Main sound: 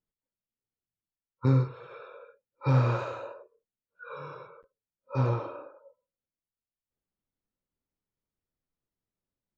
sigh